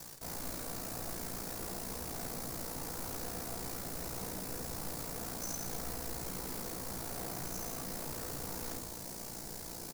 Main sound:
fan